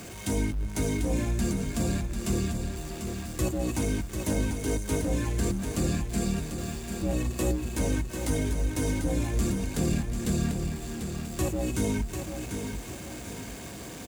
Future House Bass Loop
Bass, EDM, Electric-Dance-Music, Electronic-Dance-Music, future, house